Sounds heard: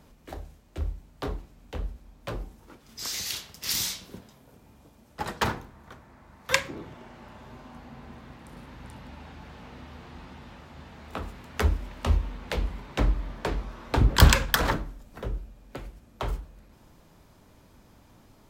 footsteps, window open close